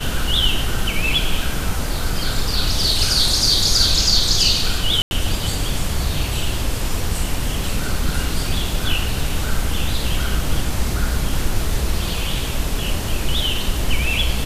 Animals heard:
American Crow, Ovenbird, Red Squirrel, Red-eyed Vireo, Scarlet Tanager